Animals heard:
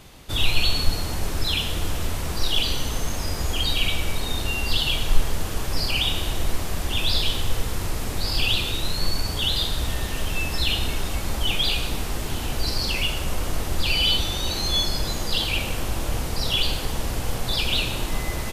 Black-throated Green Warbler, Eastern Wood pewee, Hermit Thrush, Red-eyed Vireo